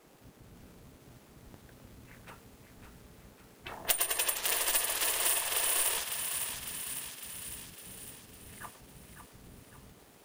Coin Sounds
Recorded myself dropping, spinning, flicking, tapping, etc a quarter on the counter in my bathroom. It kept falling off the edge (the first bit of sound is from the quarter falling in the trash next to the counter lol). Recorded using my Zoom H4n with it's built-in mics, XY array at 90 degrees.
cash, coin, quarter